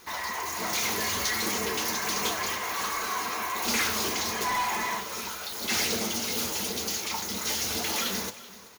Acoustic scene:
kitchen